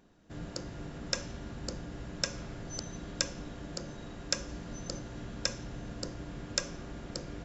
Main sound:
valve